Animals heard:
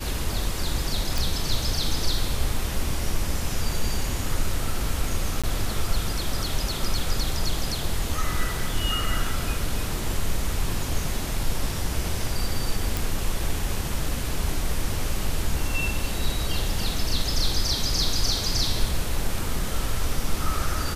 American Crow, Black-throated Green Warbler, Hermit Thrush, Ovenbird